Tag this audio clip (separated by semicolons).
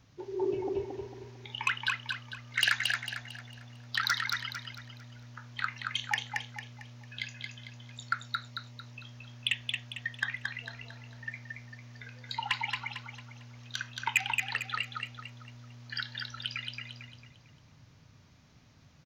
water; gout; drop